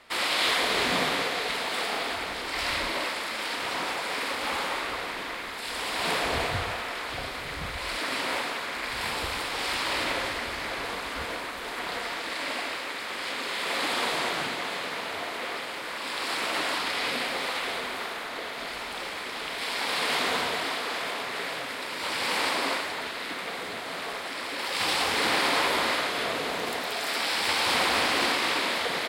Auchmithie harbour
This recording was made on a sunny day in April, again on the east coast of Scotland at a place called Auchmithie, using the Sony HiMD MiniDisc Recorder MZ-NH 1 in the PCM mode and the Soundman OKM II with the A 3 Adapter. The beach was full of pebbles.